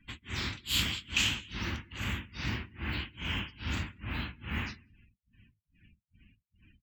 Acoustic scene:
residential area